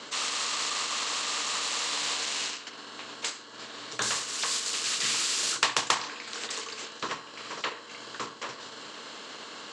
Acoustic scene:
restroom